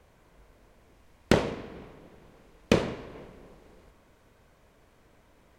This is a recording of someone near by letting off a large barrage firework which concludes with a finale of very powerful, loud shells. It was recorded on bonfire night 2013.
This recording is in quasi binaural, so listen with headphones to get the full effect.
Recording date: 2013/11/05
Recording location: Crosby, Liverpool, UK
Recording equipment: 2X miniature electret condenser microphones arranged in quasi binaural, into the olympus LS14 digital recorder.